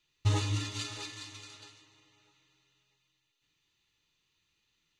Log Stab
Tweaked percussion and cymbal sounds combined with synths and effects.
Chord, Oneshot, Percussion, Short, Stab